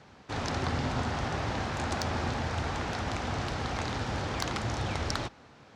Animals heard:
Northern Cardinal